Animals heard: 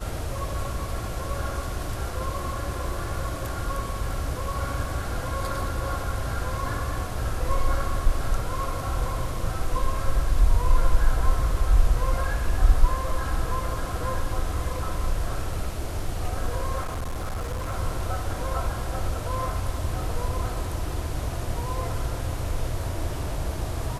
Canada Goose